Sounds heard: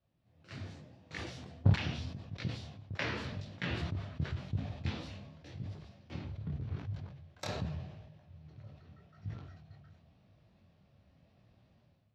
footsteps, light switch